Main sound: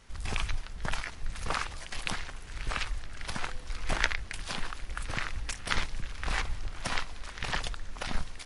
footsteps